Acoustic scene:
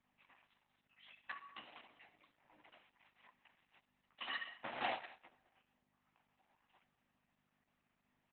kitchen